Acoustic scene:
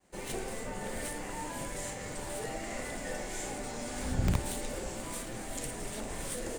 crowded indoor